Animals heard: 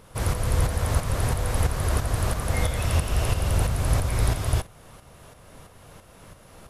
Red-winged Blackbird